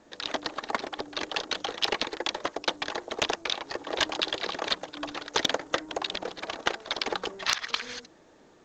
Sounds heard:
typing, domestic sounds and home sounds